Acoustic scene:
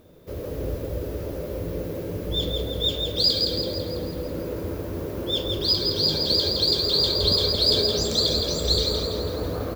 park